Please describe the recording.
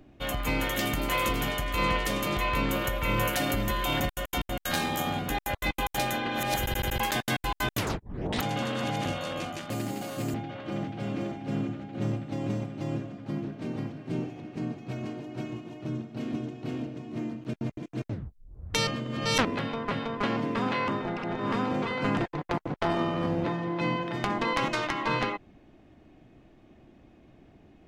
OHC 498 - Glitched Guitars
Glitch Guitar Beat
dBlue, Glitch, Guitar